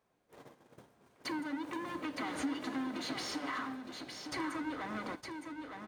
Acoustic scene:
subway station